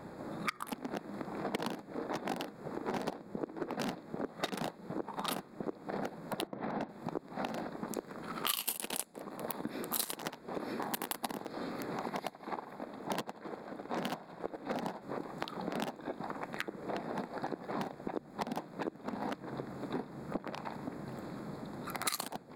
Chips Eating Crunching Binaural Sounds
Try eating something softer while listening to this. It's a mindfuck. The brain is telling that the food is soft and crunchy at the same time. Swallowing is also difficult since it probably relies on sound more than tactile tongue signals with the food.